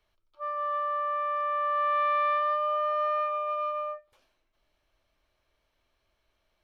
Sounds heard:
wind instrument and woodwind instrument, musical instrument, music